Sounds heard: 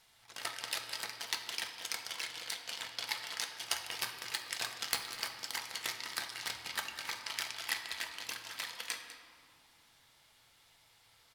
rattle (instrument), percussion, musical instrument, music